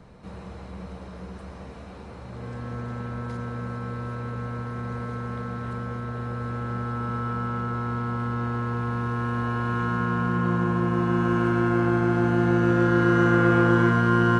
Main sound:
ship or boat